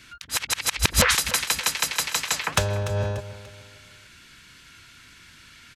glicz 0007 1-Audio-Bunt 2
bunt, glitch, rekombinacje